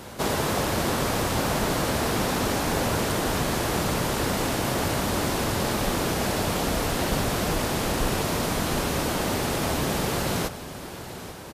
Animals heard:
Ovenbird